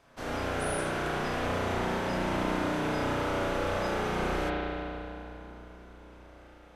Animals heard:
White-eared Ground-Sparrow